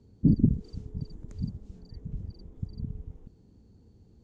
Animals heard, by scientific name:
Gryllus campestris